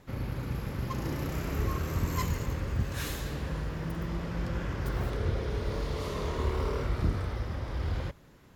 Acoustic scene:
street